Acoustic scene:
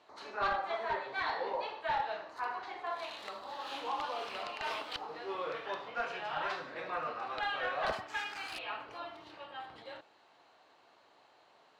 crowded indoor